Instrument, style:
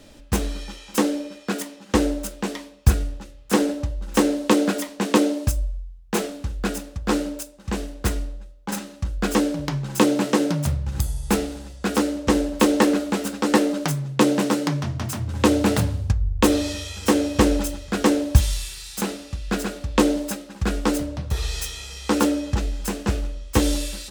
drum kit, neworleans